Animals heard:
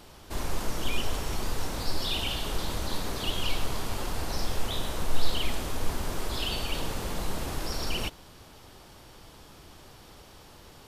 Black-throated Green Warbler, Eastern Wood pewee, Ovenbird, Red-eyed Vireo